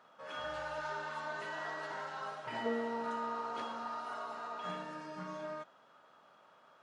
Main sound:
singing